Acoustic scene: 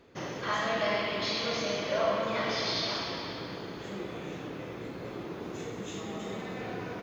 subway station